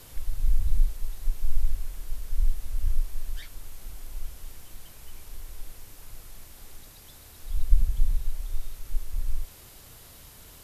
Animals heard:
Gray-crowned Rosy-Finch, Rock Wren, unidentified bird